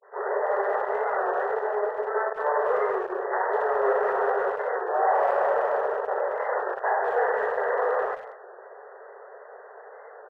art gallery
I made this recording sitting in the center of a small gallery. You can hear people chattering, the sound of the room, and a woman blowing her nose. This recording was made at Matthew Marks Gallery in New York, NY, USA on the afternoon of 25 March 2008 with a Zoom H4. Light post-production work done in Peak.
ambience, new-york-city